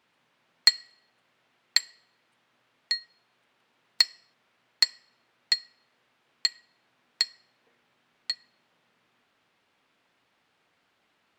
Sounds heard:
chink and clink, glass